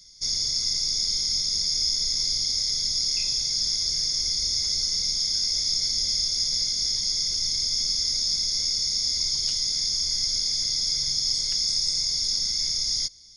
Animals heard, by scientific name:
Pithecopus azureus